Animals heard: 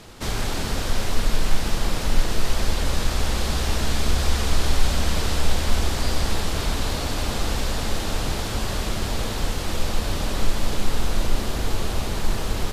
Eastern Wood pewee